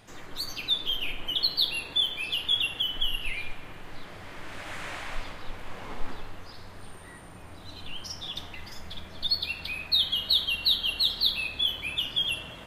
Birdsong at Dawn, Lucca
Dawn birdsong recorded in Lucca, Italy, June 2016, 5 am from a fourth floor window in the suburb os Sant'Anna. Loud soloist of unidentified species, possibly Eurasian blackcap (Sylvia atricapilla) on nearby treetop. Other birdsong and traffic sounds in background. Recorded with Zoom H4n's built-in stereo mic.
traffic, birds, city, field-recording, morning